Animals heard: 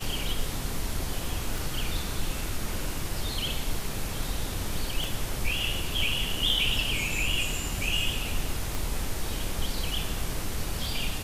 Black-and-white Warbler, Great Crested Flycatcher, Red-eyed Vireo, Scarlet Tanager